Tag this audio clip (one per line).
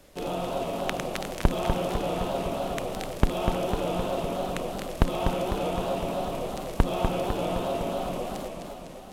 record
noise
vinyl